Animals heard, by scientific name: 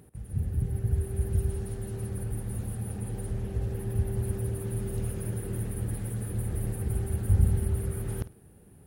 Tettigonia viridissima